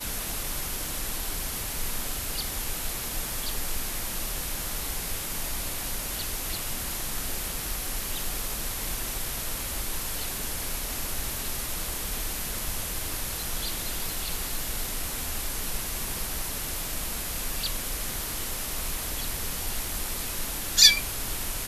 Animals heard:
Hawaii Amakihi, House Finch